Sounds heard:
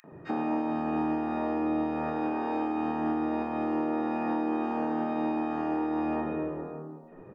organ, keyboard (musical), musical instrument, music